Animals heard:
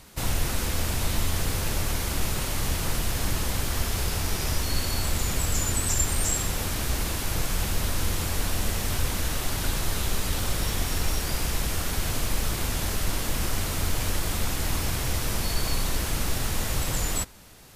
Black-throated Green Warbler, Blackburnian Warbler, Ovenbird